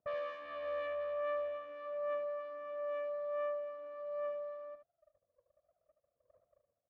Dist Chr Dmj 2strs 12th up
Fretted 12th fret on the D (4th) string and the 11th fret on the G (3rd) string. Up strum.
distorted-guitar, lead-guitar, distortion, chords, guitar-chords, distorted, lead, guitar